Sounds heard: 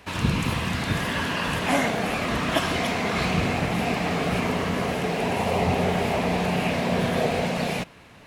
train, rail transport, vehicle